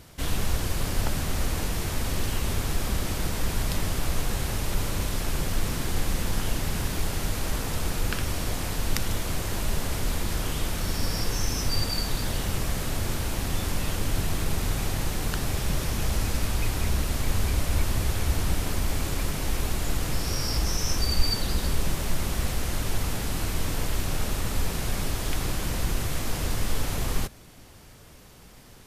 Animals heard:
American Robin, Black-throated Green Warbler